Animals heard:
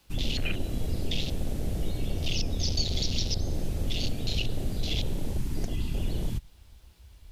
Indigo Bunting, Red-eyed Vireo, Yellow-bellied Sapsucker